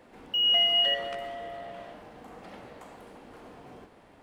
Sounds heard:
subway and metro and underground, rail transport, vehicle